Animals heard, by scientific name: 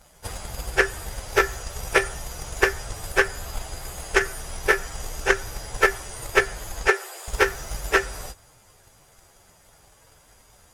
Boana faber